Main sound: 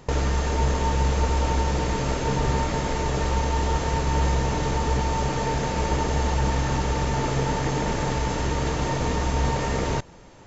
fan